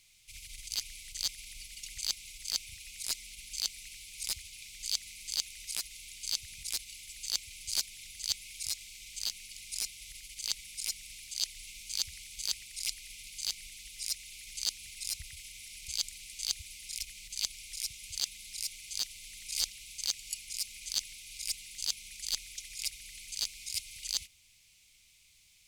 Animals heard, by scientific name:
Tessellana tessellata